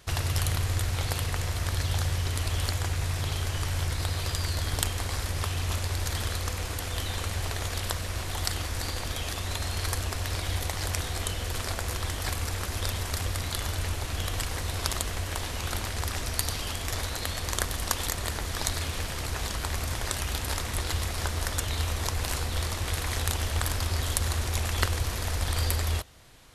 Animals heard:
Eastern Wood-Pewee, Red-eyed Vireo